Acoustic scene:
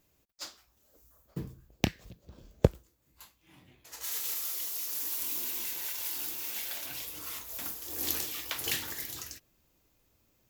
restroom